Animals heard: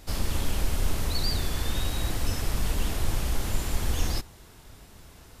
Brown Creeper, Eastern Wood pewee, Red-eyed Vireo